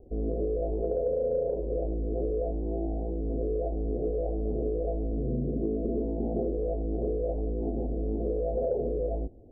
This sample pack contains five 1 minute passes of a didgeridoo playing the note A, in some cases looped. The left channel is the close mic, an Audio Technica ATM4050 and the right channel is the ambient mic, a Josephson C617. These channels may be run through an M/S converter for a central image with wide ambience. Preamp in both cases was NPNG and the instrument was recorded directly to Pro Tools through Frontier Design Group converters.